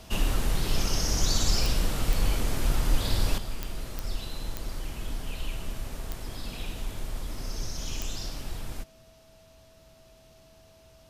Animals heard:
Black-throated Green Warbler, Northern Parula, Red-eyed Vireo